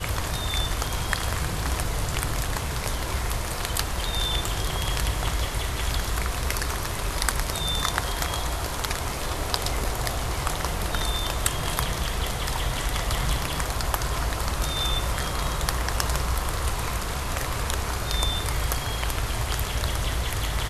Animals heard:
Black-capped Chickadee, Northern Cardinal